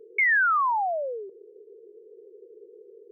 Retro, Drop 02
Retro, supply drop and/or bomb drop! (An object falling in general!).
This sound can for example be used in games - you name it!
If you enjoyed the sound, please STAR, COMMENT, SPREAD THE WORD!🗣 It really helps!
/MATRIXXX
ammo, attack, bomb, box, cartoon, classic, crate, drop, fall, falling, game, retro, supply